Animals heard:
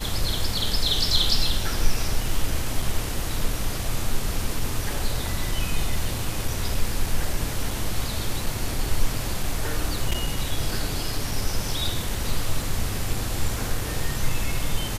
American Goldfinch, Blue-headed Vireo, Hermit Thrush, Northern Parula, Ovenbird